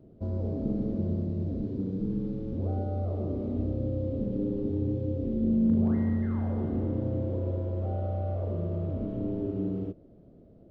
Retro SciFi - Sequenced Sine FM
Doepfer A-100 modular system recorded with a Zoom H-5.
Cut and transcoded with Audacity.
More stuff in a similar vein:
analog, analogue, Eurorack, FX, modular, noise, noises, noisy, random, retro, sci-fi, SciFi, short, spring-reverb, synth, synthesizer